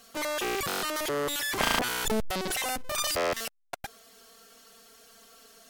fractal 303 freakout
ReaJS 303 clone modulated by fractal with xy grid overlay, then sliced/cut up into random prime number subdivisions
glitch, 303, noise, chaos